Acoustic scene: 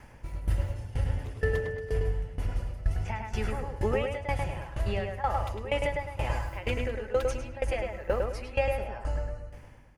car